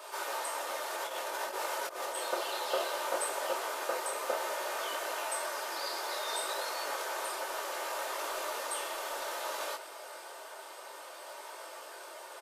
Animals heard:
Eastern Wood pewee, Mourning Warbler